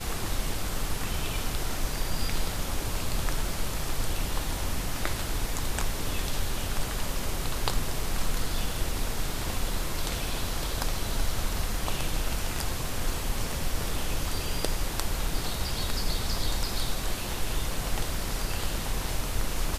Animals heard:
Black-throated Green Warbler, Ovenbird, Red-eyed Vireo